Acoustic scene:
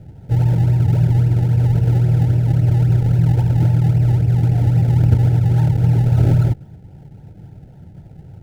restroom